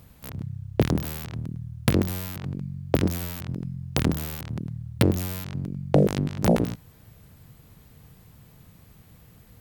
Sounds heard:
keyboard (musical), musical instrument, music